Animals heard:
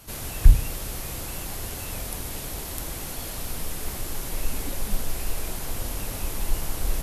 Red-billed Leiothrix